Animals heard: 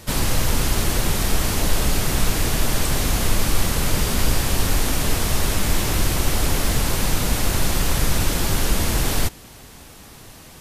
Black-throated Green Warbler